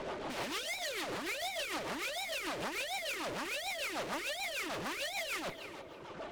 Siren effect made with PC Speaker beeps. (From 99 sq.hz to 800sq.hz (10 step) and vice versa.